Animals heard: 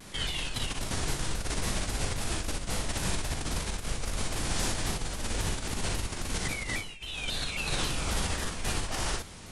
Hermit Thrush, Ovenbird